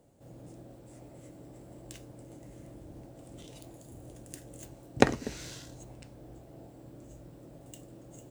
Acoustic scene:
kitchen